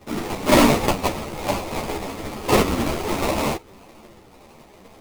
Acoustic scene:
restroom